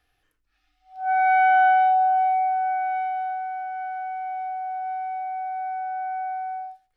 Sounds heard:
wind instrument and woodwind instrument, musical instrument, music